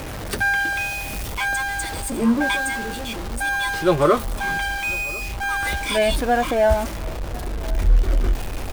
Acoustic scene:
car